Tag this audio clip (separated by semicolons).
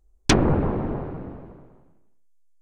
perc; percussion; synth; synthesized; FM; frequency-modulation; collab-1